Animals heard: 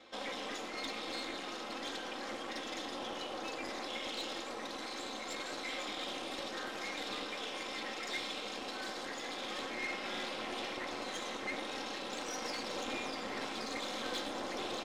Blue Jay, unidentified bird